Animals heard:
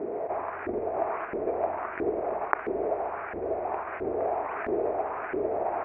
Hawaii Amakihi